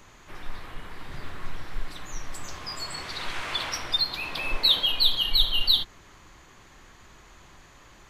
Birdsong at Dawn, Lucca
Dawn birdsong recorded in Lucca, Italy, June 2016, 5 am from a fourth floor window in the suburb os Sant'Anna. Loud soloist of unidentified species, possibly Eurasian blackcap (Sylvia atricapilla) on nearby treetop. Other birdsong and traffic sounds in background. Recorded with Zoom H4n's built-in stereo mic.
traffic, birds, city, field-recording, morning